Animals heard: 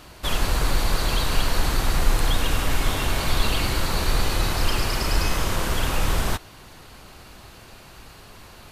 Black-throated Blue Warbler, Pine Warbler, Red-eyed Vireo